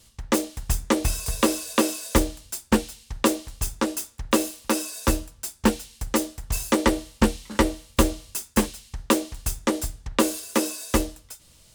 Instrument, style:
drum kit, neworleans